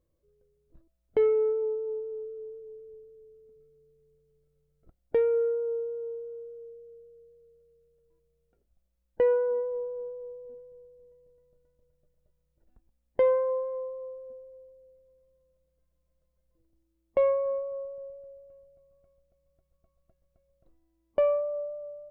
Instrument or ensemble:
electric guitar